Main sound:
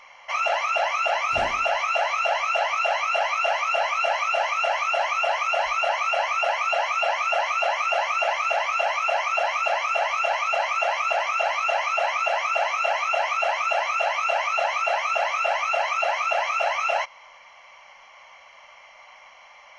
alarm